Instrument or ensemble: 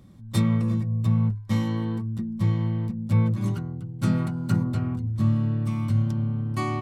acoustic guitar